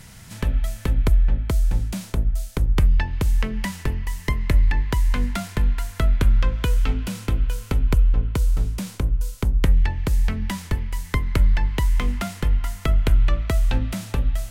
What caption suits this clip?
chill tune for a game
Simple, a bit melancholic slow tune, could work well for building or game main menu stuff.